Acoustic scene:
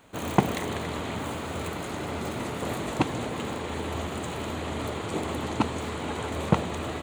street